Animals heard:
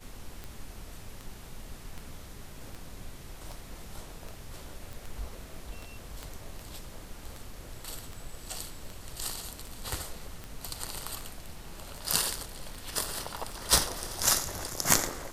Blackpoll Warbler